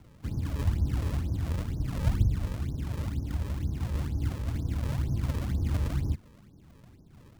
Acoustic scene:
car